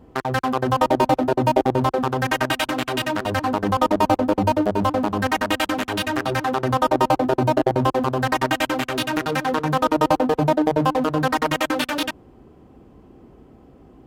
delayed trance riff